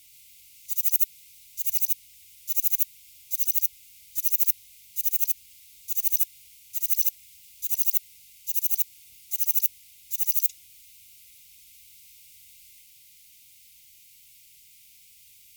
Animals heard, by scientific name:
Platycleis albopunctata